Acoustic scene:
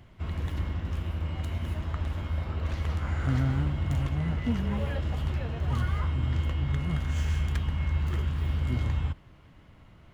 park